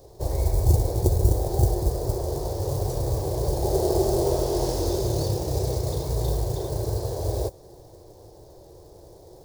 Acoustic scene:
street